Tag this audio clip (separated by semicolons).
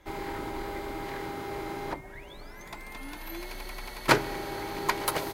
machines; field-recording